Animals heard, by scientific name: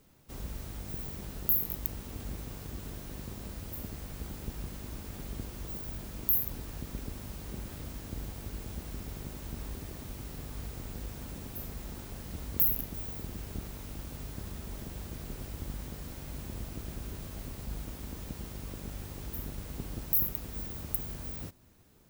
Isophya tosevski